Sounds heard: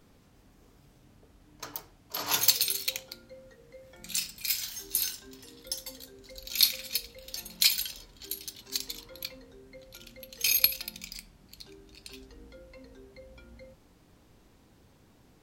keychain, phone ringing